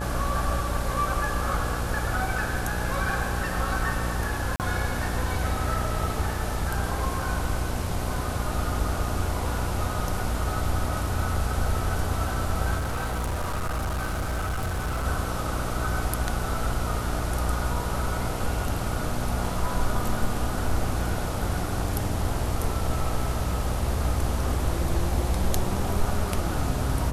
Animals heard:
Canada Goose